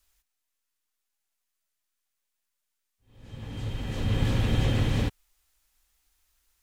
talgo lusitaria
This is an inner recording of Talgo Madrid-Lisbon. It was at night. It is a train Talgo (serie 4), "gran clase" individual room. This recording was made with a Mini Disk HMDI with independent stereo microphone and slightly altered in the PC. (Sorry, the correct name of this file is Lusinia espress)
train, express, talgo, travel